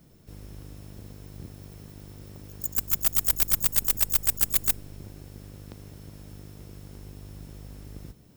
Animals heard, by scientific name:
Pholidoptera macedonica